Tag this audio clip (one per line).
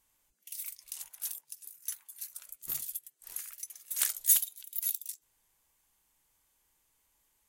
door
key
keyring
unlock